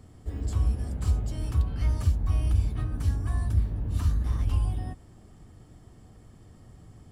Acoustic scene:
car